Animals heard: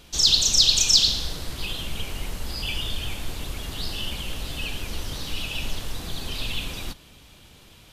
Ovenbird, Red-eyed Vireo